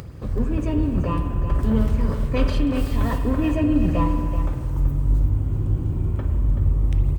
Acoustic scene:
car